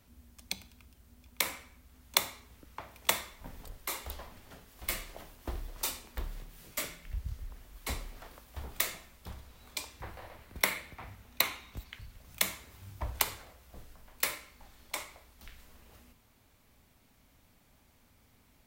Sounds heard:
footsteps, light switch